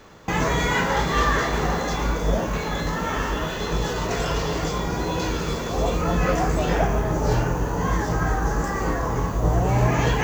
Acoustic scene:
residential area